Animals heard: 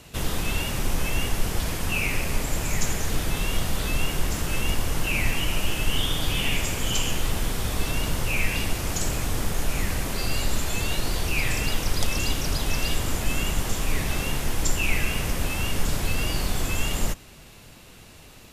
Black-capped Chickadee, Eastern Wood pewee, Ovenbird, Red-breasted Nuthatch, Scarlet Tanager, Veery